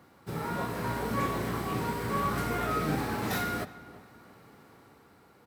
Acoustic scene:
cafe